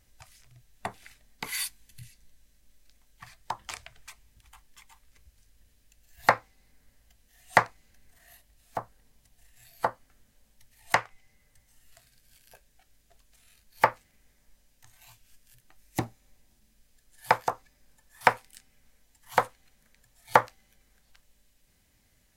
Chopping carrot
The sound of a kitchen knife chopping A carrot, scraping sounds, big chops as well as small chopping.
Chopping, Cooking, Food, Kitchen, Preparation, Vegetables, Knife, Household, OWI